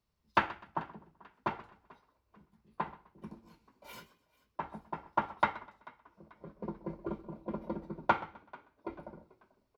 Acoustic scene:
kitchen